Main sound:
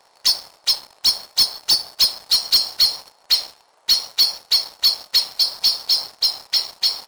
bird chirp